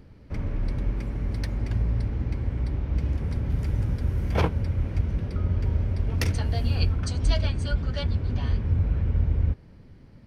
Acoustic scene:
car